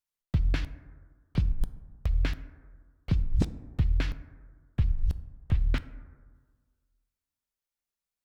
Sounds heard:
scratching (performance technique), musical instrument, music